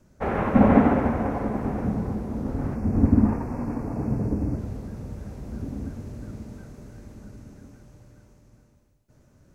big thunder clap
Dry thunder clap with no accompanying rain. Recorded with a Roland Edirol R-09HR and edited in Adobe Audition.